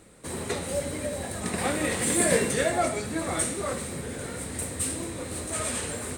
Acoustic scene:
subway station